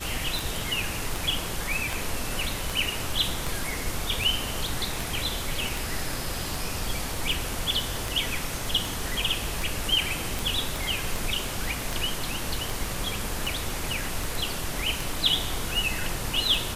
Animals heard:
Black-headed Grosbeak, Orange-crowned Warbler